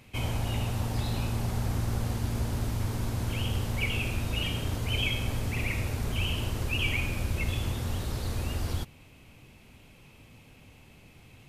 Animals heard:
American Robin